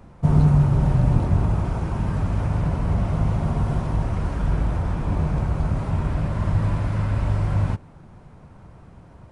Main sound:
car